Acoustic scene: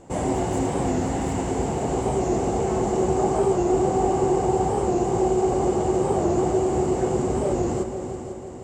subway